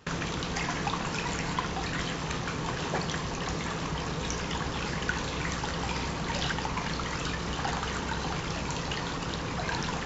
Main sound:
pump